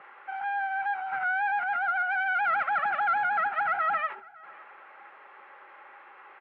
Playing the alto sax with vibrato with no mouthpiece, like a brass instrument.